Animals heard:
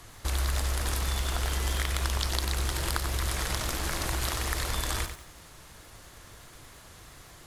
Black-capped Chickadee